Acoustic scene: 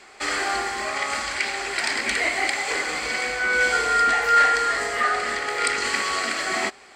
cafe